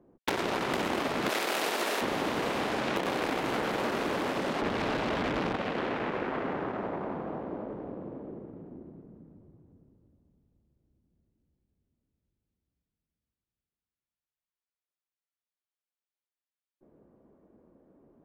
spaceship explosion3
atmosphere, battle, blast, energy, explosion, fighting, fire, firing, future, futuristic, fx, gun, impact, impulsion, laser, military, noise, rumble, sci-fi, shoot, shooter, shooting, soldier, sound-design, space, spaceship, torpedo, war, warfare, weapon